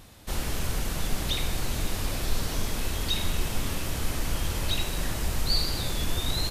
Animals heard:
American Robin, Eastern Wood pewee